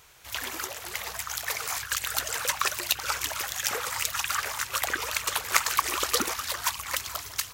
Legs splashing in flowing water 1
legs splashing in water
legs, flowing